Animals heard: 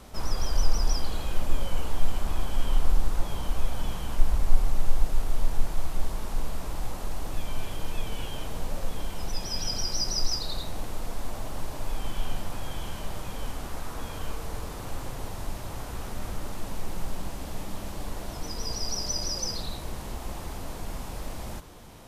Blue Jay, Golden-crowned Kinglet, Yellow-rumped Warbler